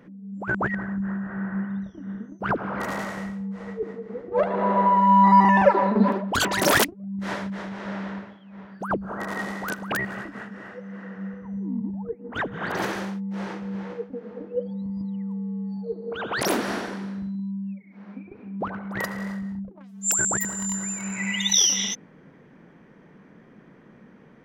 starObject Resosclamp
Careless asteroid whispers in the dark (of space).
abstract, atonal, effect, experimental, fx, resonant, sci-fi, sfx, sound-design, sound-effect, space, synth